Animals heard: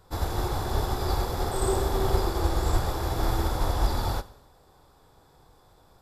American Goldfinch, Cedar Waxwing